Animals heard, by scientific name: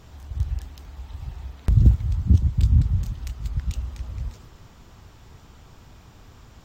Trimerotropis verruculata